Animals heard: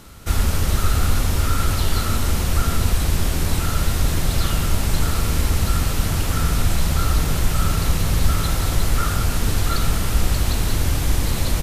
American Crow, Red Crossbill